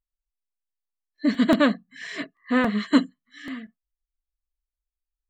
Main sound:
laughter